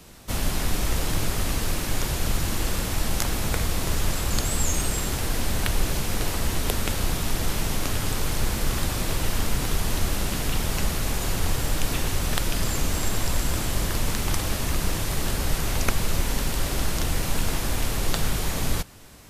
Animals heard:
Black-and-white Warbler, Golden-crowned Kinglet